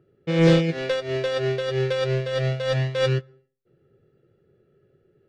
Electric ORGAN IMPROV fast 01
I played a little improv session on a midi keyboard, and recorded it in FL studio.
studio, organ, improvised, FL, synth